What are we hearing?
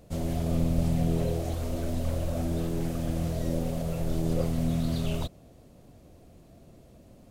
Las Cruces morning doves
This is a field recording from my friend Walker's yard in Las Cruces, NM that I made on a band tour in May 2006. There is a horse running by on the road at one point and some dogs in the background, but the morning doves stand out the most and sound really beautiful at points.
AudioTechnica AT22 > Marantz PMD660 > edited in Wavelab
field-recording, morning-doves, las-cruces, birds